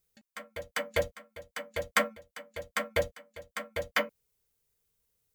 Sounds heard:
clock, mechanisms